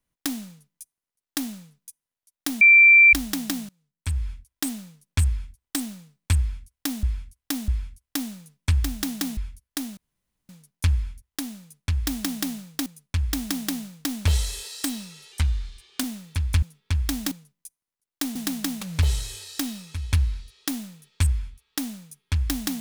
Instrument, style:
drum kit, rock